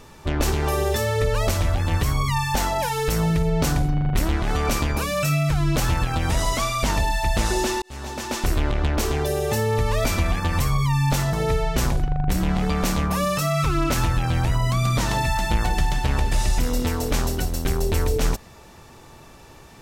Original music at 112 BPM Key of D. Composed while thinking only pure thoughts.
BPM, Drums, Synth, loop, Electro, 112, Music, Bass